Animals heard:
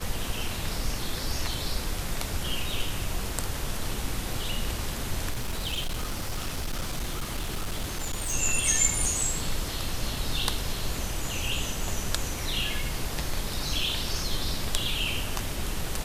American Crow, Black-and-white Warbler, Blackburnian Warbler, Common Yellowthroat, Ovenbird, Red-eyed Vireo, Wood Thrush